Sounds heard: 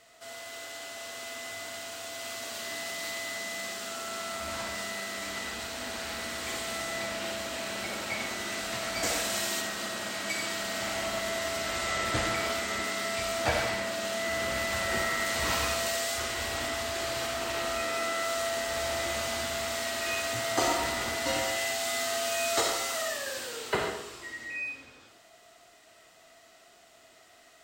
cutlery dishes, microwave, running water, vacuum cleaner